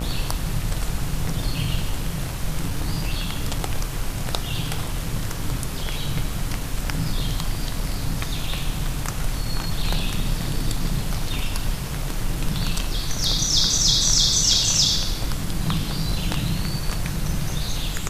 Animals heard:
Black-capped Chickadee, Blackburnian Warbler, Eastern Wood pewee, Ovenbird, Red-eyed Vireo